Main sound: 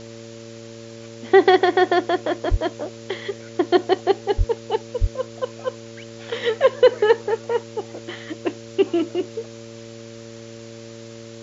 laughter